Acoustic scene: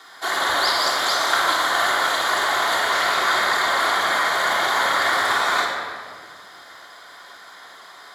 park